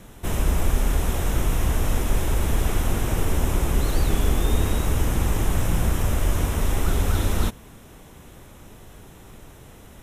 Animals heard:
Eastern Wood pewee, Ovenbird